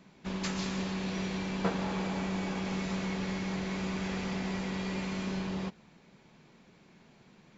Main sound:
pump